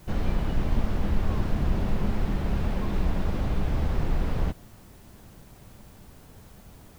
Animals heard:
Hermit Thrush